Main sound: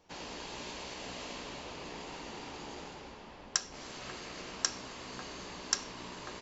valve